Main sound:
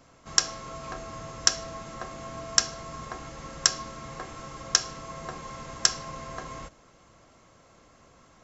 valve